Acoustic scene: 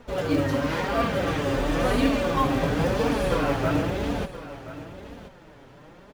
cafe